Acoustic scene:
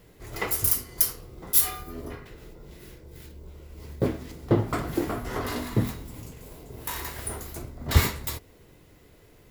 elevator